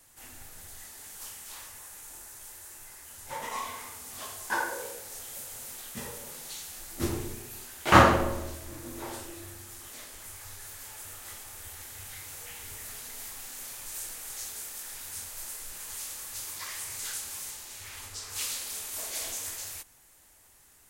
Me taking a bath.
bath, drip, shower, splash, water, wet